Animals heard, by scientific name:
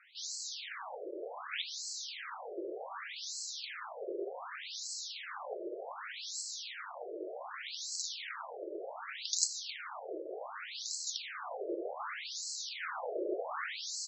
Chorthippus brunneus